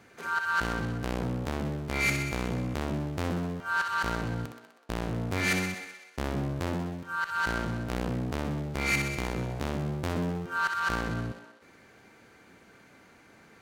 Two measures of squelchy acid bass with piercing synth chords. Created in LMMS, further effects applied in Audacity with Valhalla Supermassive. 140 bpm, A flat Hungarian minor.
303, acid, bass, synth